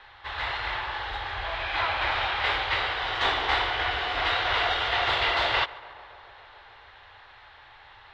NYC ambient subway station and train approach
A short recording from a station of the NYC subway including a singer or busker. The train arrives and the doors open. Zoom H1
train, NYC, field-recording, busker, metro, transport